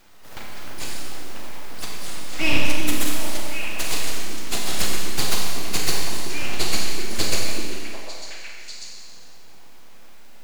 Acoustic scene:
park